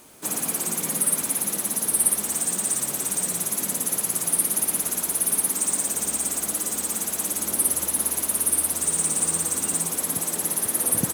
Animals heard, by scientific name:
Tettigonia cantans